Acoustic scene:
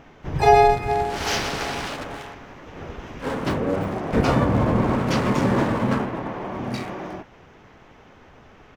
elevator